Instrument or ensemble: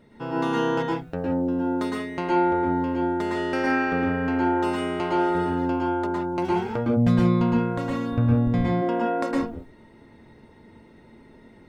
acoustic guitar